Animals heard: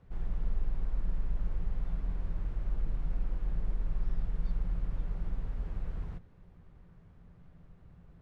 Hawaii Amakihi